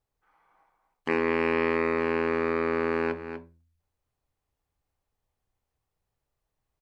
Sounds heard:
wind instrument and woodwind instrument, musical instrument, music